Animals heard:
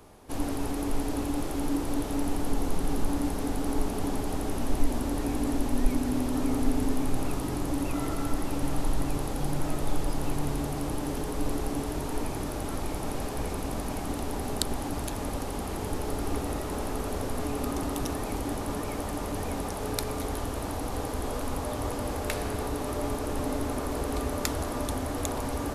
Canada Goose, Northern Cardinal